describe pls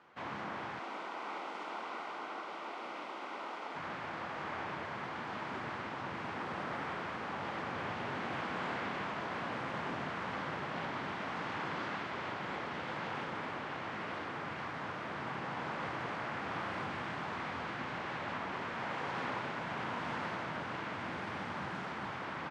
4ch field recording of a small rest area next to a German motorway, the A5 by Darmstadt. It is high summer afternoon, the motorway is fairly but not excessively busy.
The recorder is located on the parking strip, facing the motorway.
Recorded with a Zoom H2 with a Rycote windscreen.
These are the REAR channels, mics set to 120° dispersion.